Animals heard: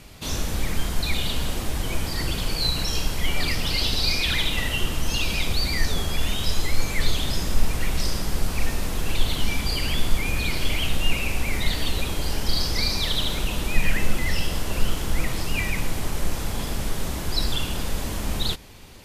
Black-and-white Warbler, Eastern Wood pewee, Hairy Woodpecker, Mourning Warbler, Red-eyed Vireo, Rose-breasted Grosbeak